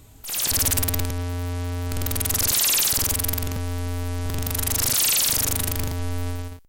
Machine Switching Channels 02
Rustic old tuning or switching channels.
Thank you for the effort.